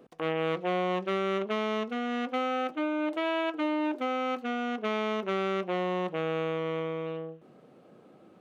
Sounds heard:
wind instrument and woodwind instrument, musical instrument, music